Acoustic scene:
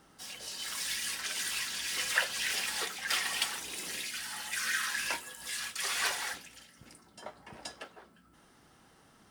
kitchen